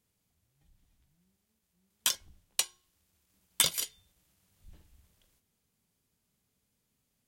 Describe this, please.
Union Sword Pull Away 2
Crappy Replica of a Civil War Union cavalry sword. All of these are rough around the edges, but the meat of the sound is clear, and should be easy enough to work with.
Pull-Away, Weapon, Lock, Civil-War, Sword, Action